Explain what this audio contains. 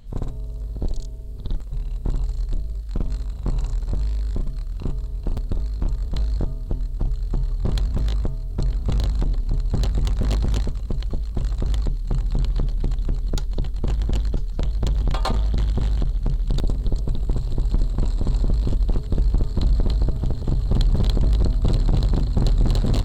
How do you record the sound of an engine big as a house. It's a lot of other sounds, like diesel generators, so the best I could do was to hold the microphone close to the enormous combustion system.You hear how the diesel engine is started with emptying a whole compressed air tank into the first strokes, then 1/4 of full speed, followed by 1/2 speed and finally economy speed, which gives the huge ship 17 knots. The propeller rotates 80 rpm. Sounds To little? In emergency situation our engine can increase to as much as 110 rpm. The engine is a 10 cylinder, long stroke, 40,000 HP Insley.
Anyone who has been working with such monster engines may have some thoughts. I would like to record the sound of the diesel engine for M/S Emma Maersk, 110,000 HP